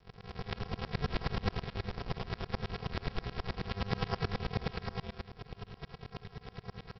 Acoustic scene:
kitchen